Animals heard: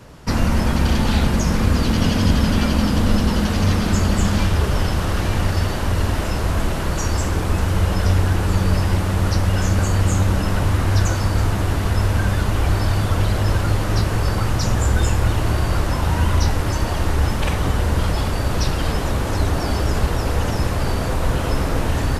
Hoffmann's Woodpecker, Ringed Kingfisher